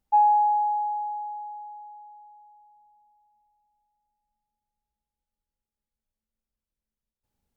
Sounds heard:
mallet percussion, percussion, musical instrument, music